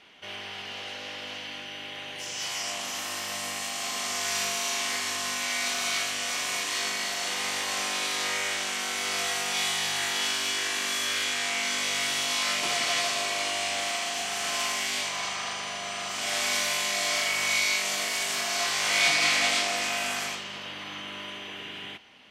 Bench Saw Ripping Once
A stereo field recording of a 2 hp circular bench site (portable)saw ripping Oak. Rode NT4>Fel battery preamp>Zoom H2 line in
machinery, wood, bench-saw, electric, circular-saw, crosscutting, field-recording, woodwork, circular, mechanical, sawing, joinery, cutting, carpentry, machine, saw